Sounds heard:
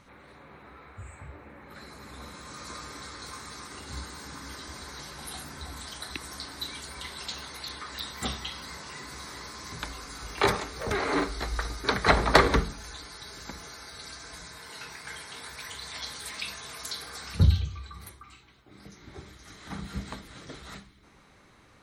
running water, window open close